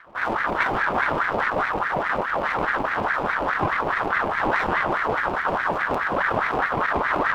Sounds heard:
train, rail transport, vehicle